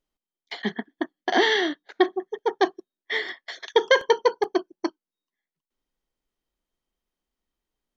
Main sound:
laughter